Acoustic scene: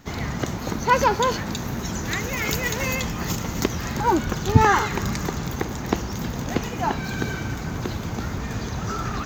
park